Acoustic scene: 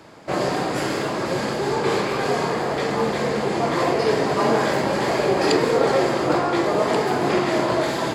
crowded indoor